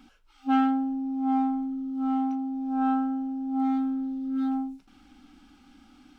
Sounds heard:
wind instrument and woodwind instrument, musical instrument, music